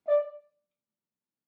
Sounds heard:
brass instrument, musical instrument, music